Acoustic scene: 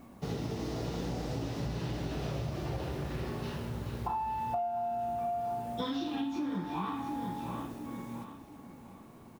elevator